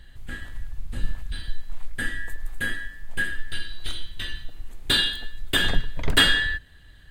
Schmiede reinkommen
Walking from street into an old smithy
3d-recording, anvil, binaural, country, country-life, countryside, field-recording, smithy, village